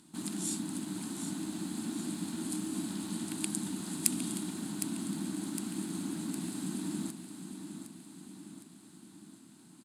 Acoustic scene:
car